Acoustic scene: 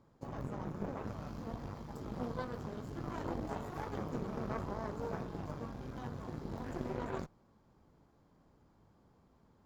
crowded indoor